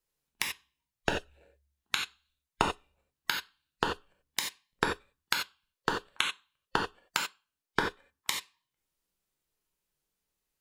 Opening Closing Container
Sounds of opening and closing a small container
Closing, Container, Mus152, Opening